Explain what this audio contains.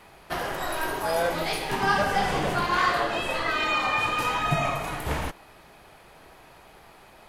110606 children at school
Crowd of younger pupils (10 to 12 years old)leaving a school building for break in the schoolyard. Zoom H4n
laugh, children, loud, child, crowd